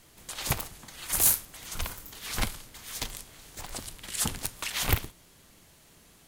Recorded in Japan, Nagano, Ina, in a traditional Japanese farmhouse in the Japanese alps. Randomly walking around on tatami and wooden floors. An experiment recording footsteps in stereo (Zoom H2n recorder), hanging the recorder just above my feet. It's not perfect (too much background noise, sometimes some handling noises), but with the right editing I think you can get some cool samples out of this. Check out the other take as well.